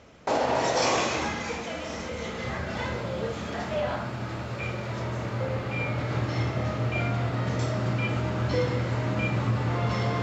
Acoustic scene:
elevator